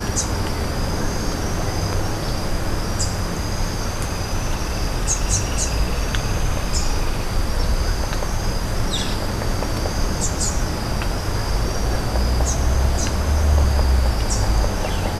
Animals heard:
Rufous-capped Warbler